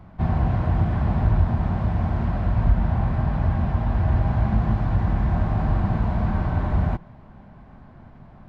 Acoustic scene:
car